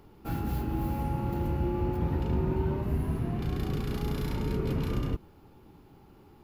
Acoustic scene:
subway